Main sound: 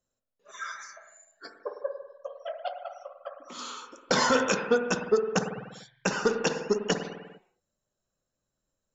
cough